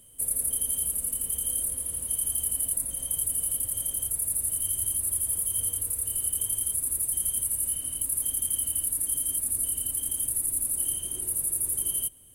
hereg hungary grain field 2 20080712
Summer night ambience, with combine harvesters and a motorcycle far away. Recorded at a grain field near the village Héreg using Rode NT4 -> custom-built Green preamp -> M-Audio MicroTrack. Unprocessed.
hungary, wind, combine, cicades, night, weed, summer, motorcycle, crickets